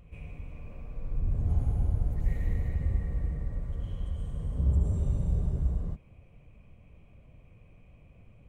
I recorded a glass of water and my self blowing into a samson condenser mic. Added filters give us...